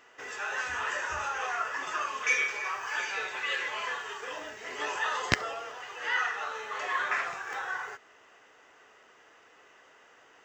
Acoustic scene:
crowded indoor